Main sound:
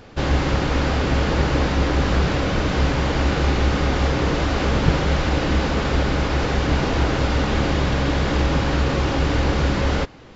fan